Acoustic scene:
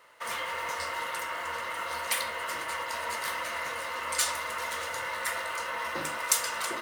restroom